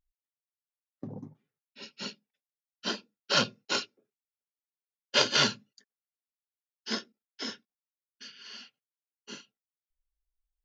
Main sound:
sniff